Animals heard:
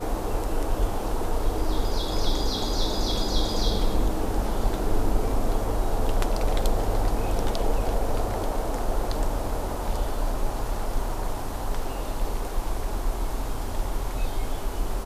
Hermit Thrush, Ovenbird, Red-eyed Vireo